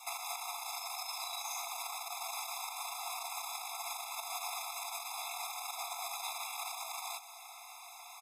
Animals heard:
Black-throated Green Warbler, Red-eyed Vireo